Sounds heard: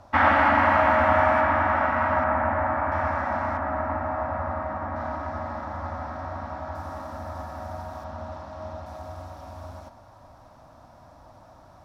gong, percussion, musical instrument, music